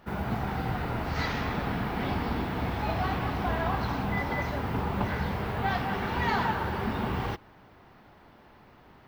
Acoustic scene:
residential area